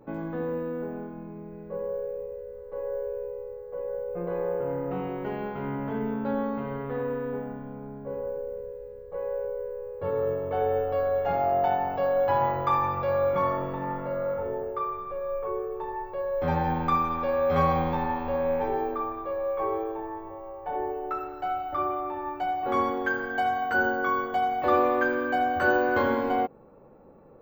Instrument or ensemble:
solo piano